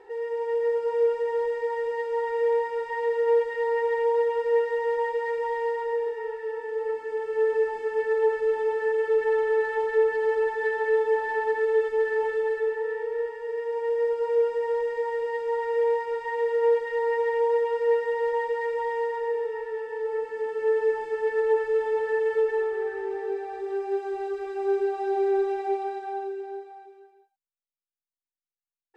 vocal-3c-72bpm
A female vocal.